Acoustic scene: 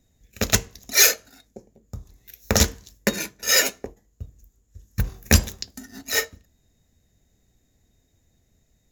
kitchen